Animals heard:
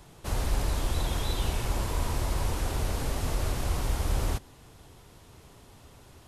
Veery